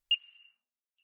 Short beep sound.
Nice for countdowns or clocks.
But it can be used in lots of cases.
beep, beeping, bit, computer, counter, digital, f, hit, menu, select